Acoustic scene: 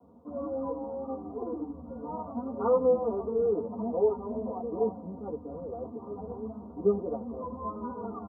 park